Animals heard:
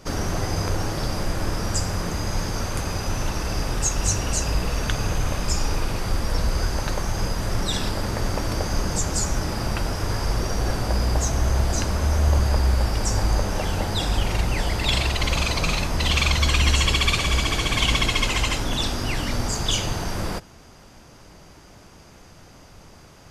Hoffmann's Woodpecker, Rufous-capped Warbler